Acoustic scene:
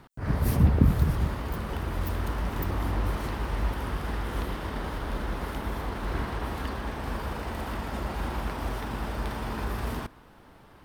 residential area